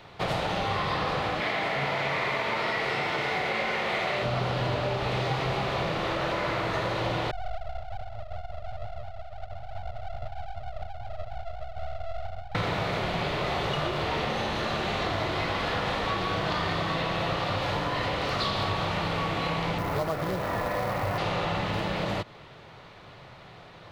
CENTRE COMERCIAL HERON CITY BARCELONA
Commercial Centre Heron City in Barcelona Catalunya
ambience, centre, commercial, kids, people, playing, shopping